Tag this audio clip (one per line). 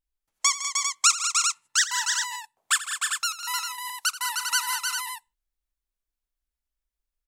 animal
cat
childs-toy
dog
funny
play
squeal
toy
whine